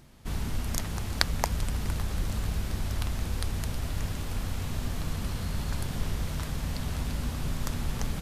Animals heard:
Black-throated Green Warbler